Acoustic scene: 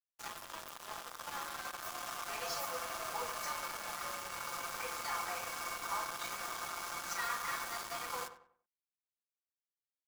subway